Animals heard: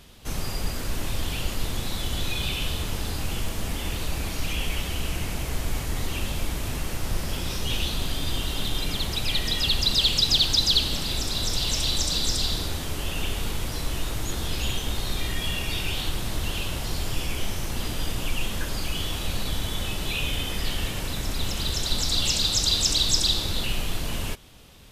Black-throated Green Warbler, Ovenbird, Red-eyed Vireo, Veery, Wood Thrush